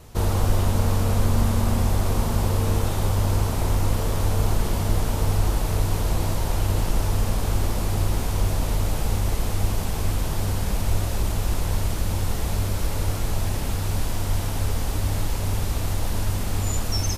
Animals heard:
Brown Creeper